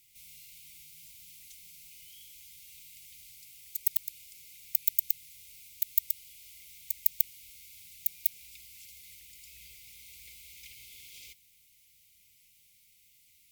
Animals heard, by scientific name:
Barbitistes serricauda